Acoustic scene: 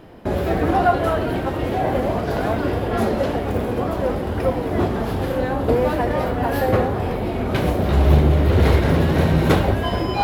crowded indoor